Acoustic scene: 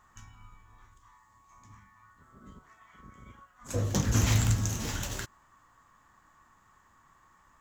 elevator